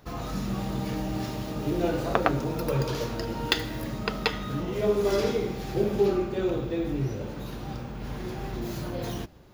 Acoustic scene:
restaurant